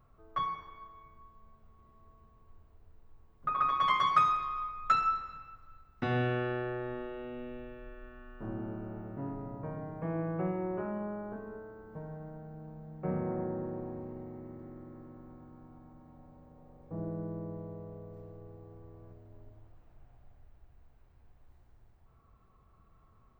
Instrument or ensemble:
solo piano